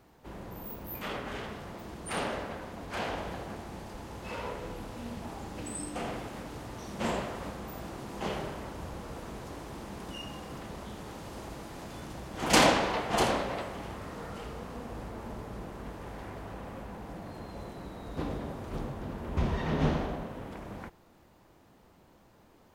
Ambi - Applausses, Cheers, thanks to the French nursing staff, Grenoble - 2020.03.23
Ambiance, Applausses, Cheers, thanks to the French nursing staff, Grenoble
Ambiance, French